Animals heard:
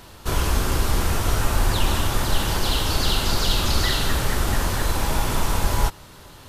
Black-capped Chickadee, Ovenbird